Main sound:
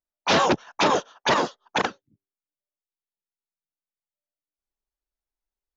cough